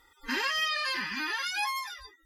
leaning on my computer chair that desperately needs some WD-40.